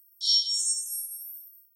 001-Bright Ice
Computer or Mobile Chat Message Notification
bell, bright, chiming, crystal, ping, sci-fi, sharp, wide